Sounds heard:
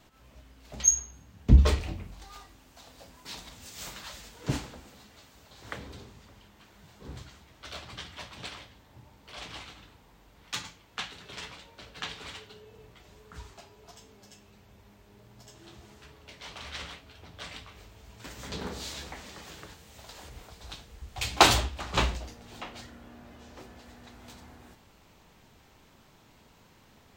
keyboard typing, window open close